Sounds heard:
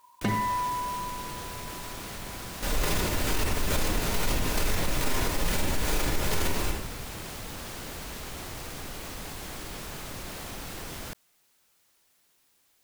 acoustic guitar, guitar, plucked string instrument, musical instrument, music